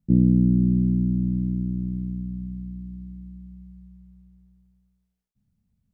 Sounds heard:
bass guitar, guitar, plucked string instrument, musical instrument, music